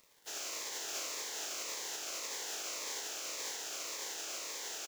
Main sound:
fan